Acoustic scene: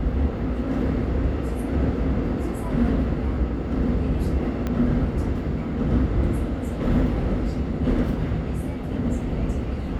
subway